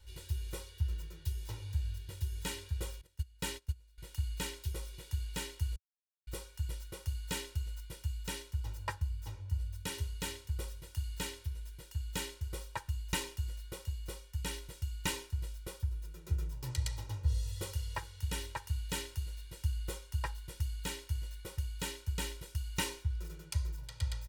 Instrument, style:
drum kit, afrocuban